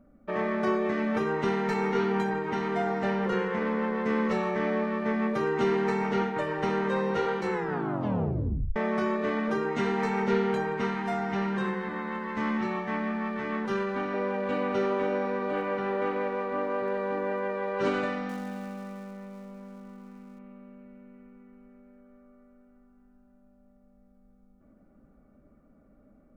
New theme 6
A sound à là Final Fantasy or Legend of Mana...
fantasy, mellotron, soundtrack, piano